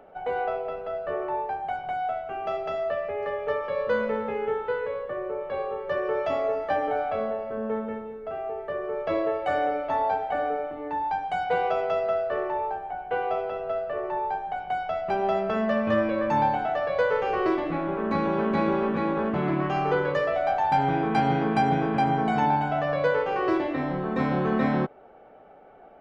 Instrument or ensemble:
solo piano